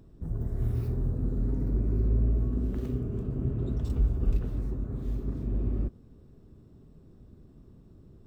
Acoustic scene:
car